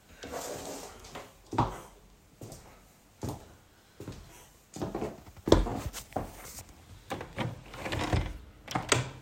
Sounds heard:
footsteps, window open close